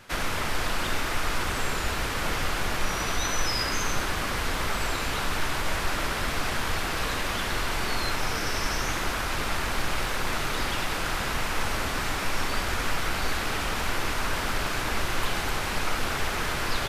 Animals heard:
Black-throated Blue Warbler, Black-throated Green Warbler